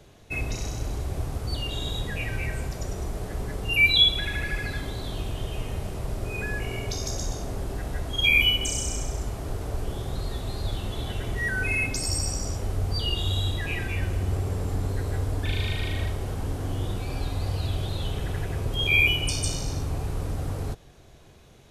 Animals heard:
Veery, Wood Thrush